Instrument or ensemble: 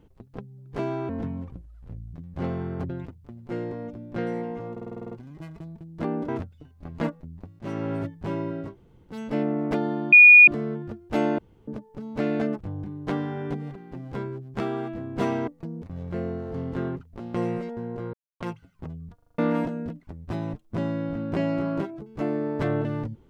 acoustic guitar